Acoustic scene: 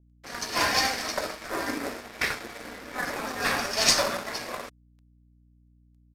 cafe